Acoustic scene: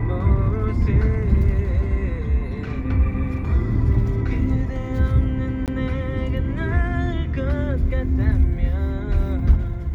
car